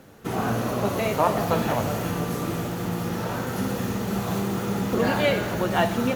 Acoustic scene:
cafe